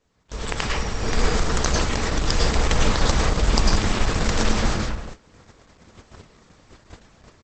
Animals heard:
Black-throated Green Warbler, Golden-crowned Kinglet